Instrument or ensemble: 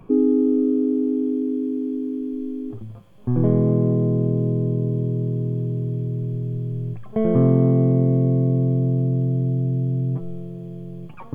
electric guitar